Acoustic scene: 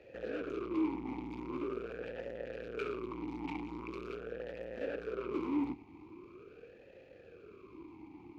crowded indoor